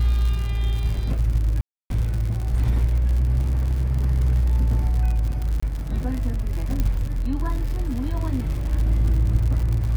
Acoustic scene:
bus